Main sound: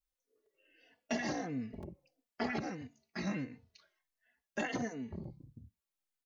throat clearing